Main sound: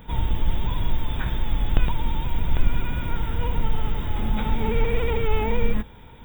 mosquito